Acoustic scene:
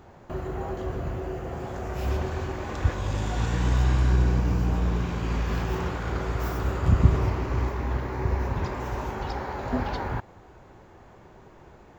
street